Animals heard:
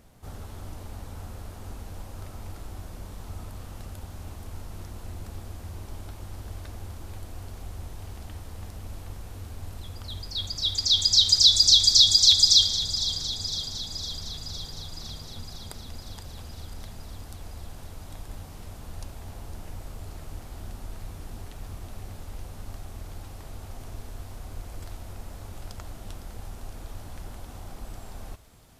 Hermit Thrush, Ovenbird